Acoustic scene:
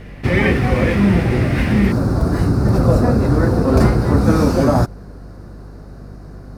subway